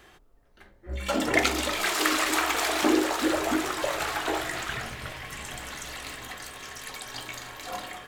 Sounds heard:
toilet flush, domestic sounds and home sounds